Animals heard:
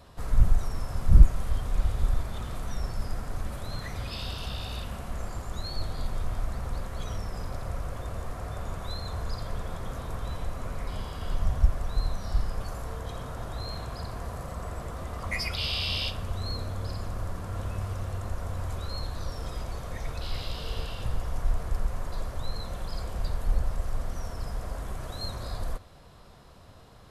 Eastern Phoebe, Red-winged Blackbird